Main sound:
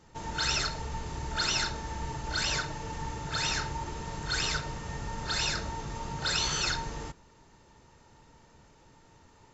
slide rail